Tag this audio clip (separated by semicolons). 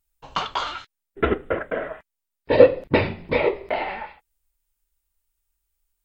creature; choking-creature; choke; choking; creature-choke; monster-choking; monster